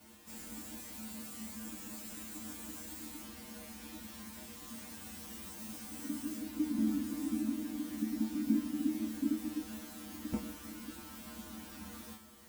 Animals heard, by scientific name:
Gomphocerippus rufus